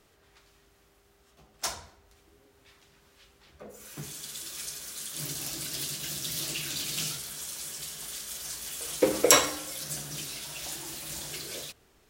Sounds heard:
cutlery dishes, light switch, running water